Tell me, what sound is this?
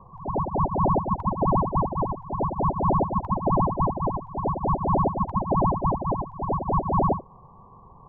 A flying object, the origins of which have not been identified.
Created in Audacity.
alien, aliens, fiction, paranormal, science, sci-fi, space, spacecraft, UFO